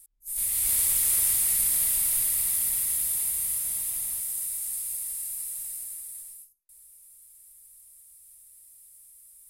Sound of tire puncture. Sound recorded with a ZOOM H4N Pro.
Son d’une crevaison d’un pneu. Son enregistré avec un ZOOM H4N Pro.
bike, cycle, air, puncture, bicycle, cycling, wheel, inner-tube